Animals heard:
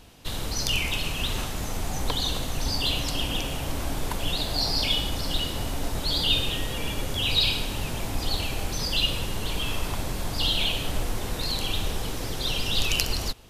Black-and-white Warbler, Chestnut-sided Warbler, Red-eyed Vireo, Wood Thrush